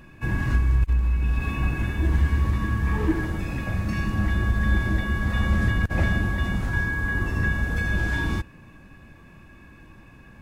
3 17 07 el paso train
this is the clanging of bells as a train passed by in el paso, texas.
bell, clang, train